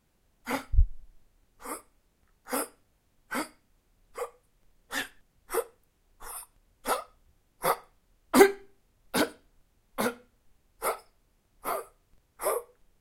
Forced human exhales. They were intended to be used in a game when human characters are hit by bullets in the chest forcing air out of the lungs by sheer force or by muscle contractions.
breath, exhale, forced, Human